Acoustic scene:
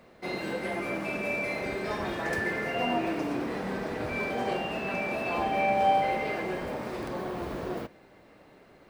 subway station